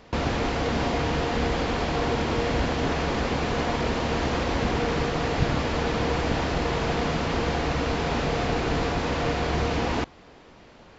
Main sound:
fan